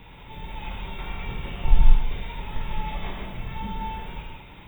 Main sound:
mosquito